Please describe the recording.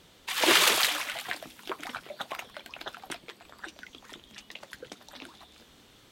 Stone On Water 03
Field-recording, Waves, water, Rock, Nature